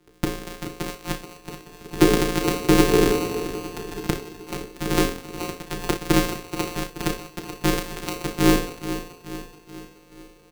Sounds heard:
door open close, footsteps, keychain